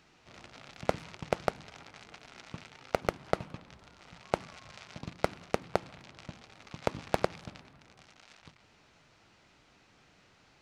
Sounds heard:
fireworks, explosion